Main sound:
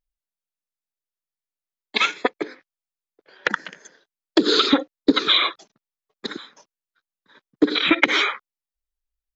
cough